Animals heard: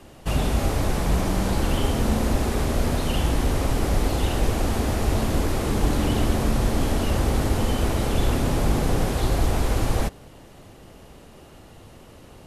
Red-eyed Vireo